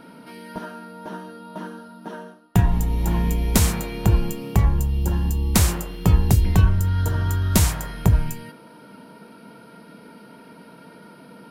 That scary place (loopable)
A collection of loop-able sounds from MSFX’s sound pack, “Cassette ‘One’”.
These sounds were sampled, recorded and mastered through the digital audio workstation (DAW), ‘Logic Pro X’. This pack is a collection of loop-able sounds recorded and compiled over many years. Sampling equipment was a ‘HTC Desire’ (phone).
Thank you.